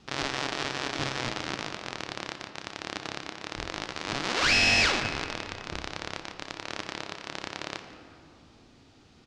Engine sound from circuit bent toy
circuit, bending, circuitbending